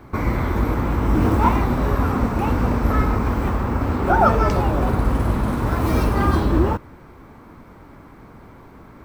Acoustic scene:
park